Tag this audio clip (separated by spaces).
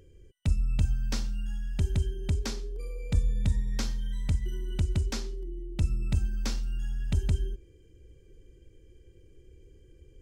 drum beat rap kick decent Hip-Hop music bells bass